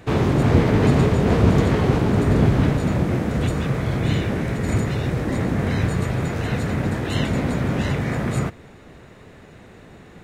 Wind, birds, machine and a metallic ringing in Paljassaare White Tower
This is a stereo setup with UsiPro microphones plus a Geofon attached to a metal nail in a fence. So 3 channels.
Location is called Paljassaare White Tower in google maps.
It is late winter. There is a lot of wind. You can hear the birds that nest in this place and some heavy machinery turning around the soil. I have no idea why they do this. You can also hear a metallic ringing from a loose piece of metal in a nearby powerline post.
Recorded on a MixPre6.
geofon, wind